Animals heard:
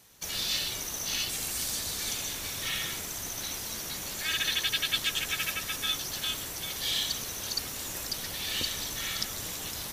Egyptian Goose